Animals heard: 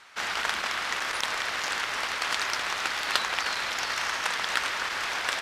Black-throated Blue Warbler